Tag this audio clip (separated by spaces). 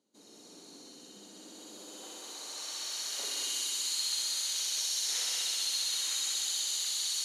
ambient Belize bird-call birds bugs Central-America cicada crickets field-recording forest insects jungle Maya monkey national-park nature nature-sounds night nighttime peaceful rain rainforest sounds trees tropical tropics